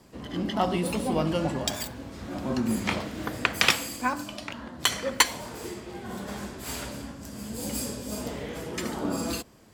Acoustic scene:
restaurant